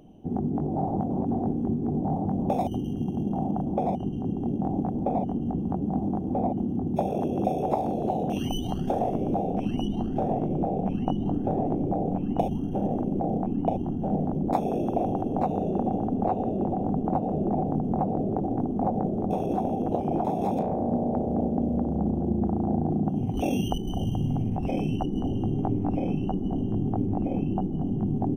Tech Background
Background used for video games and movies.
Link me what you used it in.
ambient, background, creepy, cyberpunk, echo, reverb, sci-fi, technology, unearthly